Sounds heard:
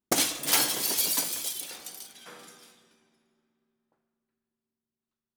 shatter, glass